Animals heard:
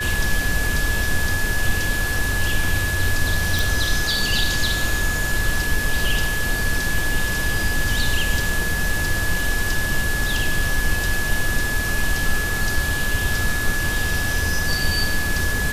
Black-throated Green Warbler, Eastern Chipmunk, Ovenbird, Red-eyed Vireo, Unknown